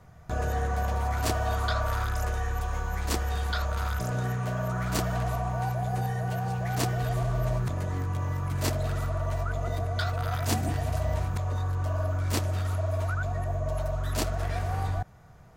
a bunch of owls - Song jump 4
Triphop/dance/beat/hiphop/glitch-hop/downtempo/chill
bass, chill, dance, down, drum, electro, experimental, glitch, instrumental, looppack, tempo, trip